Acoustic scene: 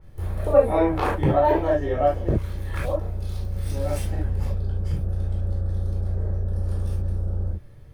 car